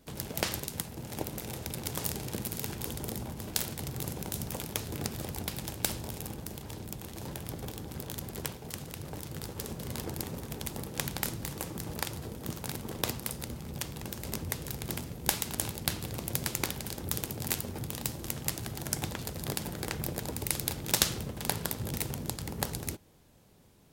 Nuotio luolan suulla / Campfire at the mouth of a cave, burning, flames crackle, some echo of the cave
Nuotio palaa, tulen ritinää ja rätinää. Hieman luolan kaikua.
Paikka/Place: Suomi / Finland / Ahvenanmaa, Askö
Aika/Date: 19.05.1988
Luola, Finnish-Broadcasting-Company, Field-Recording, Tuli, Cave, Tulitikku, Crackle, Nuotio, Cracking, Hum, Suomi, Soundfx, Liekit